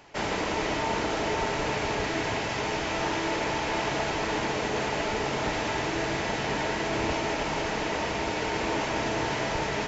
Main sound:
fan